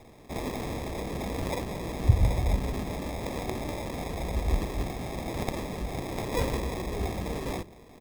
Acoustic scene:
residential area